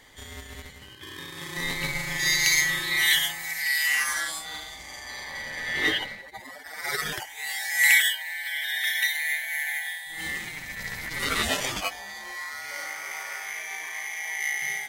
Hells Bells - 04
Bells echoing in the dark recesses of a sticky ear cavern.
ambient, grain, hells, granular, bells, dissonant, discordant, chimes, dark, distorted